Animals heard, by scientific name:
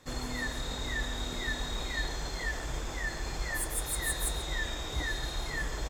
Phyllomimus inversus